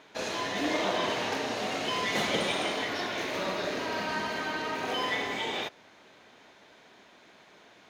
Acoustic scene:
subway station